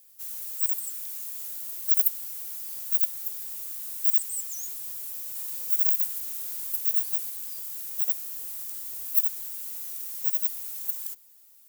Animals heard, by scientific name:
Poecilimon chopardi